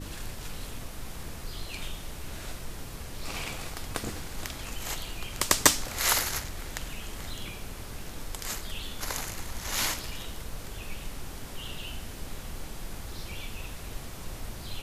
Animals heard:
Red-eyed Vireo